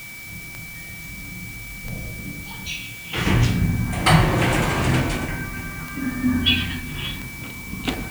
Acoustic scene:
elevator